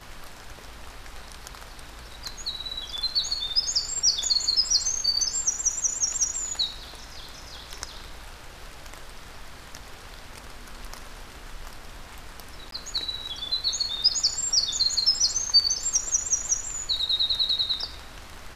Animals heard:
Ovenbird, Winter Wren